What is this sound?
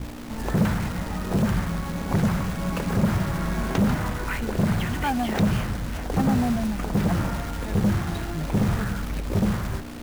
The full procession for Her Late Majesty, Queen Elizabeth II, as they march down the Long Walk towards Windsor Castle on 19th September 2022. Raw and unedited, including sounds of marching soldiers, trotting horses, a marching band, applause from the crowd, and distant cannon fire every minute. The vehicle carrying The Queen's coffin drives past at around 5:40, roughly 3 meters from the microphone.
An example of how you might credit is by putting this in the description/credits:
The sound was recorded using a "Zoom H6 (MS) recorder" on 19th September 2022.